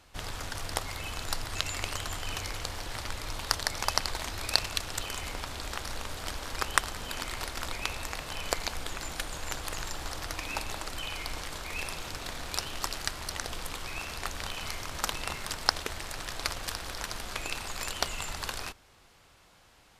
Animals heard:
American Robin, Blackburnian Warbler, Great Crested Flycatcher